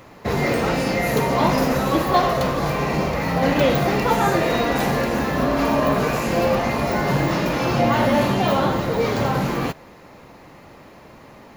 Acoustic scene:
crowded indoor